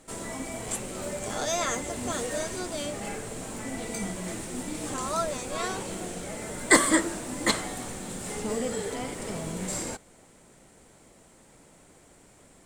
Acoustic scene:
restaurant